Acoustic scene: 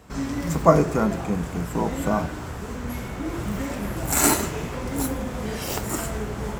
restaurant